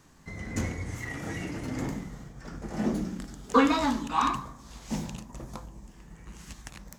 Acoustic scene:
elevator